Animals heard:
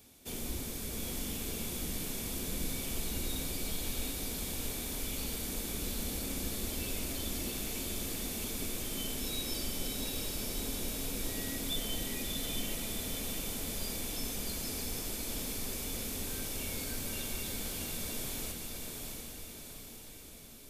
Eastern Wood pewee, Hermit Thrush, Ovenbird, Red-eyed Vireo